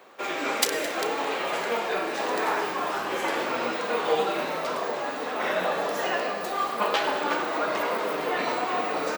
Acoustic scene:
crowded indoor